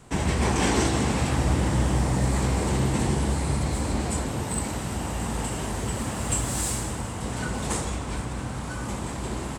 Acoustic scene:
street